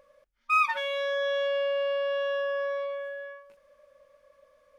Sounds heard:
wind instrument and woodwind instrument, musical instrument, music